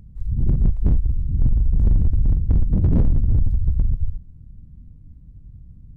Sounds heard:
wind